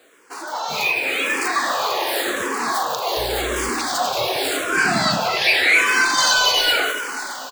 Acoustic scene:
residential area